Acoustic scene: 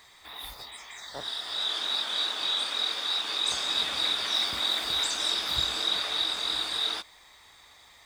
park